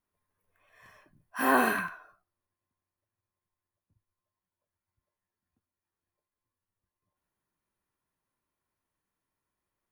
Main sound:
sigh